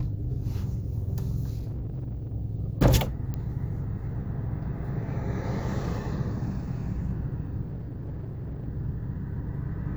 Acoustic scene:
car